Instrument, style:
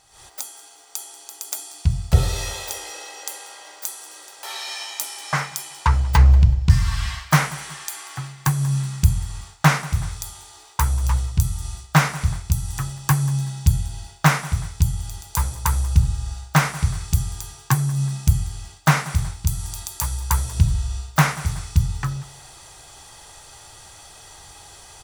drum kit, soul